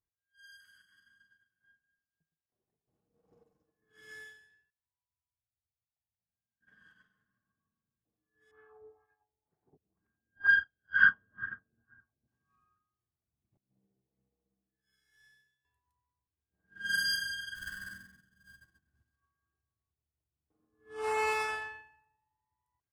Opening and closing a squealy tractor door.
tractor, metal, rusty, door, squeal